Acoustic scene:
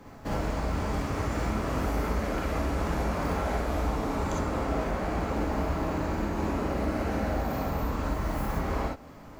street